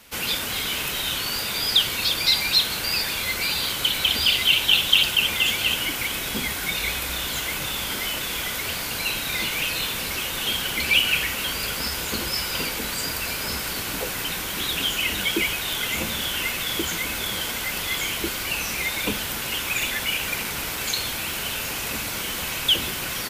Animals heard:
Little Bee-eater, Scarlet-chested Sunbird